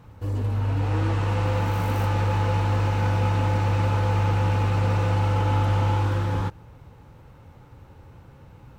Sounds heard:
microwave